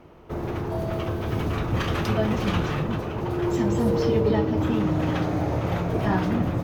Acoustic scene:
bus